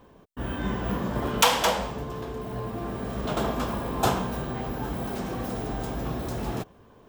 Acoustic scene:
cafe